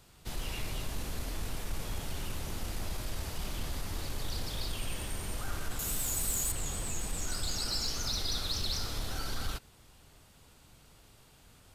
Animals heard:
American Crow, Black-and-white Warbler, Chestnut-sided Warbler, Eastern Wood pewee, Golden-crowned Kinglet, Mourning Warbler, Red-eyed Vireo